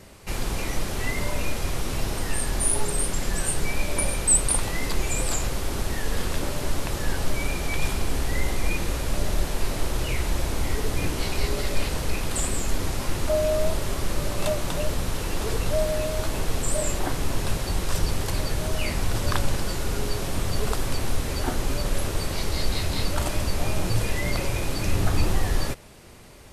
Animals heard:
Green Jay, Yellow-backed Oriole, unidentified bird